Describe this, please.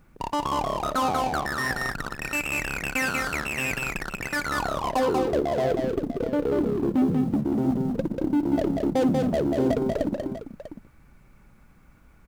tb-03 120-40bpm random03
Sampled from my Roland tb-03. Created by using the randomize function and with the built-in distortion turned up. The tempo is lowered at the end.